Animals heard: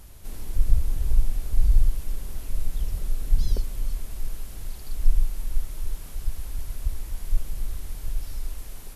Eurasian Skylark, Hawaii Amakihi, Warbling White-eye